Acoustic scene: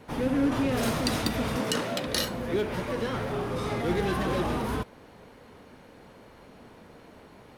restaurant